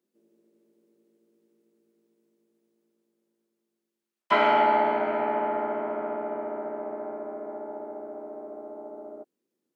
Detunned Piano Five Samples
Five untunned keys of real broken piano
tuned, keys, film, horror, madness, abnormal, pumping, piano, fear, not, mystical, strings, death, otherworldly, mystic, upset